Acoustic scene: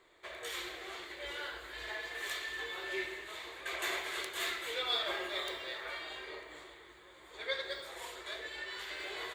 crowded indoor